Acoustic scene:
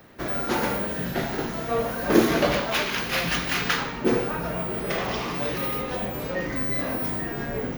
cafe